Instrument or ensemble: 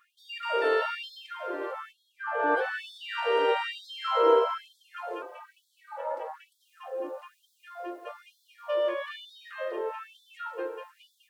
wind octet